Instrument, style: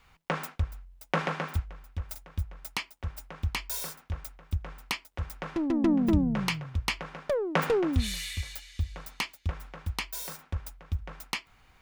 drum kit, latin